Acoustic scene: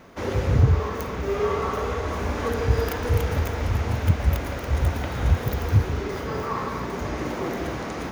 subway station